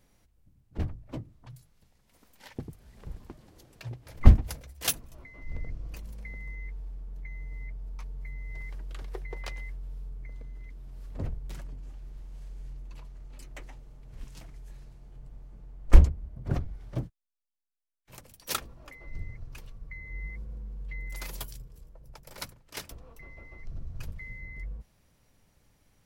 LRfrontCar starts doors trunk
interior POV car doors, trunk, car starts Front pair from H2 recording
car, door, driving, engine, Quad, start, trunk